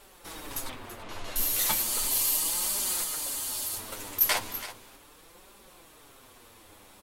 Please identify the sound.
Usine-3-machines-récentes
Sounds recorded a few years ago in Le Mans. Semi automated line for car parts production.
mechanical, industrial, machinery, factory, plant, france, machine